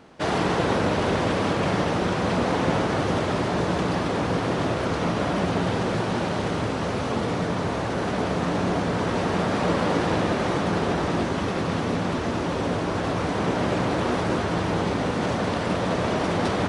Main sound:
bird chirp